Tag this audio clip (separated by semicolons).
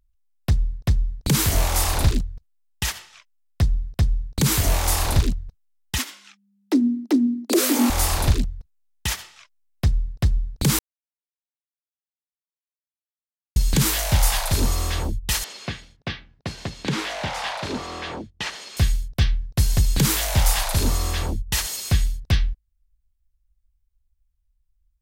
BPM; Bass; Jam; EDM; Free; Synth; Wobble; Backing; Grunge; Rock; Techno; Blues; Loops; House; Classic; Music; Traxis; Guitar; Rap; Dubstep; Beats; Keyboards; Dub